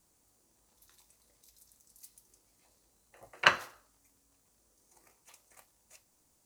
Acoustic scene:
kitchen